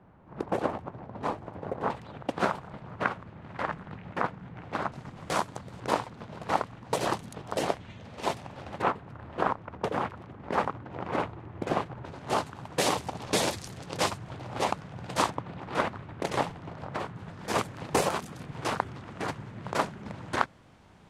gravelpath KAV
Footsteps on gravel walking at KAV (Kandahar Air Field, Afghanistan)
Walking on the compound at KAV, everywhere is dust and gravel. After a couple of days my 8 year old Meindl (shoes) gave up...